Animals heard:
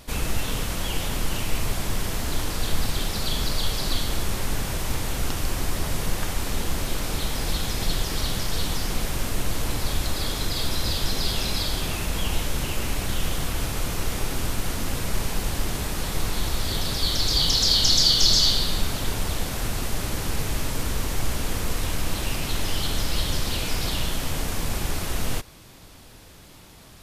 Ovenbird, Scarlet Tanager